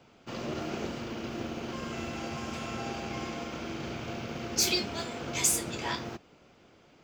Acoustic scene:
subway